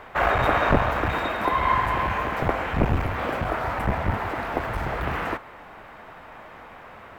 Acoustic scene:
subway station